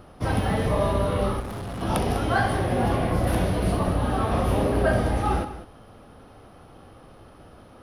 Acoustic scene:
cafe